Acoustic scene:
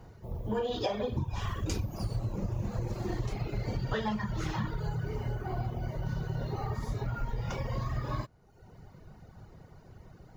elevator